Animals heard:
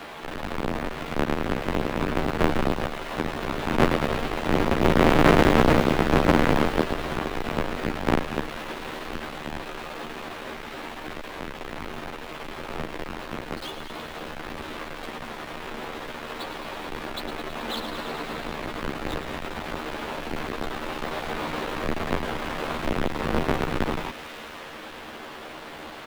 House Finch